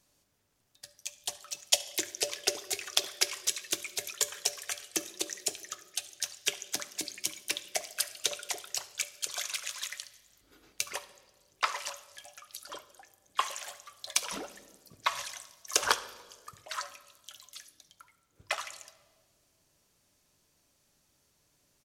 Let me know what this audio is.
Splashes and drips
Set of water sounds we made for our sound library in our studio in Chiang Mai, North Thailand. We are called Digital Mixes! Hope these are useful. If you want a quality 5.1 or 2.1 professional mix for your film get in contact! Save some money, come to Thailand!